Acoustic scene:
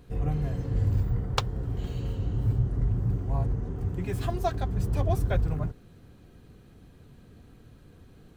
car